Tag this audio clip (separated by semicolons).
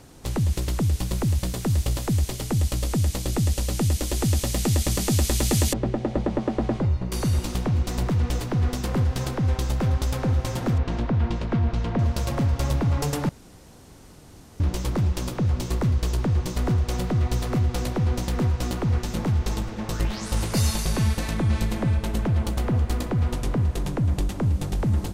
beat-matching; club-rave; dance-techno